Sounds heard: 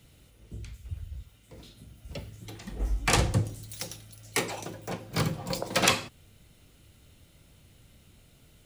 door open close, keychain, running water